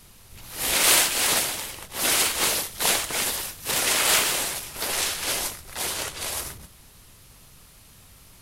Snow and dryLeaves06
Various footsteps in snow and dryleaves
walk, snow, footstep, winter, step, ice